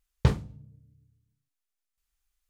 Rogers1968FulltertonEraHolidayRockKitKickBD20x14
Toms and kicks recorded in stereo from a variety of kits.
acoustic, drums, stereo